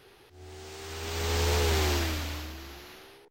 Logotype, Race 02
race, game, speed, rush, car, logotype, fast, logo